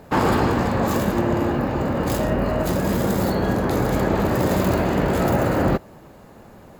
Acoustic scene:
street